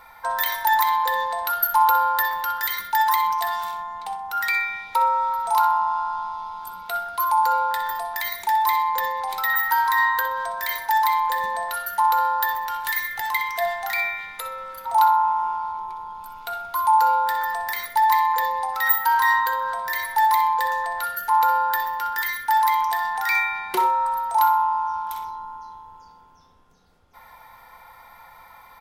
pozytywka music box